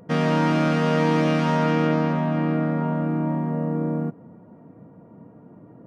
Dystopian Oberheim chords
Dystopian city scape vibe played on Oberheim OB8 analogue synthesizer.